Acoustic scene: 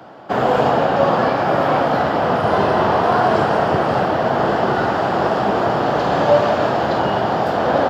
residential area